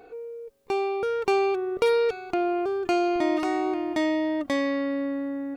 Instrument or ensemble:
acoustic guitar